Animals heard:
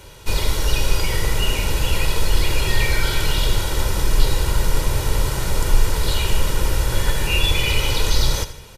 Black-throated Green Warbler, Ovenbird, Red-eyed Vireo, Rose-breasted Grosbeak, Scarlet Tanager, Wood Thrush